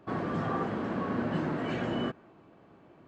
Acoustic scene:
cafe